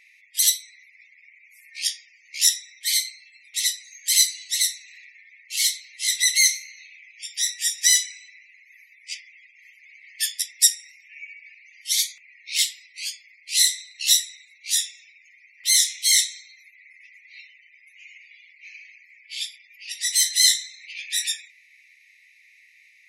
Calls from two Sun Conures. This recording has been filtered to remove people talking, but the bird calls are not affected. Recorded with an Edirol R-09HR.
zoo, rainforest, jungle, parrot, parakeet, aviary, exotic, tropical, conure, bird, birds